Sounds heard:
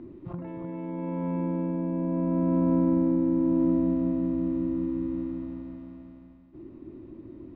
electric guitar, strum, guitar, plucked string instrument, musical instrument, music